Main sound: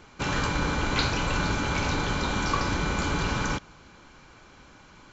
pump